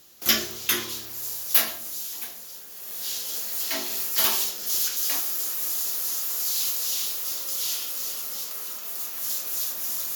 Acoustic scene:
restroom